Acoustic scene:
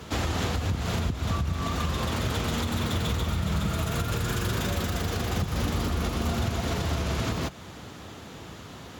street